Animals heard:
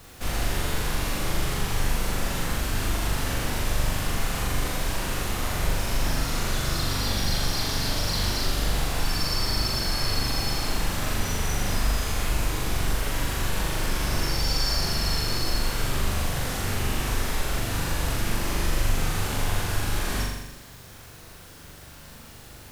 Black-throated Green Warbler, Dark-eyed Junco, Ovenbird